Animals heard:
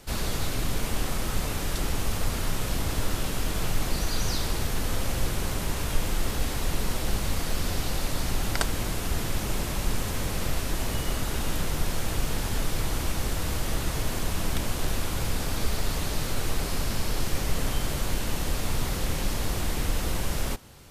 Chestnut-sided Warbler, Hermit Thrush, Ovenbird